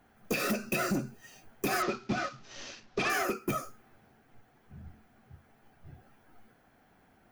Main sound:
cough